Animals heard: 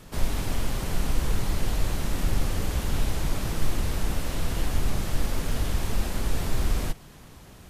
Red-eyed Vireo